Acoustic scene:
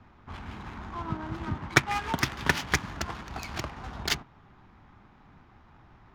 park